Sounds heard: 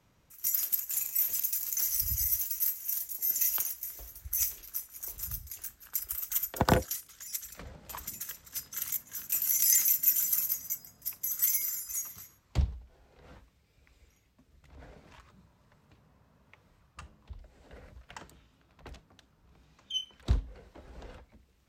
keychain, window open close